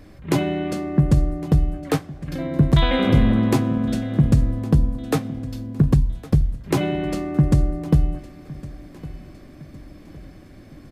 hip hop
hip-hop, old, school